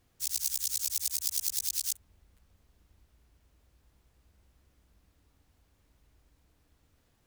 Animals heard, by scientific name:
Chorthippus binotatus